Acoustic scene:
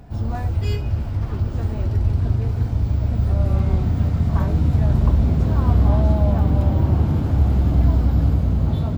bus